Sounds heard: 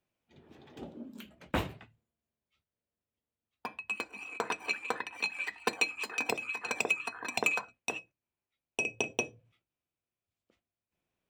cutlery dishes, wardrobe drawer open close